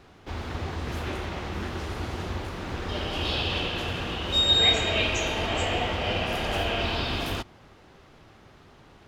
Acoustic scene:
subway station